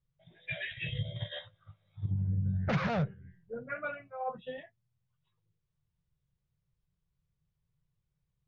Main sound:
cough